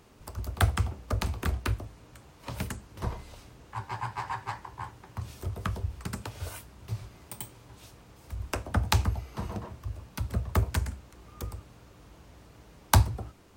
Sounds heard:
keyboard typing